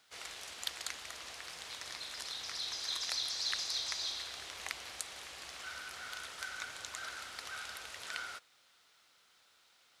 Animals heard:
American Crow, Ovenbird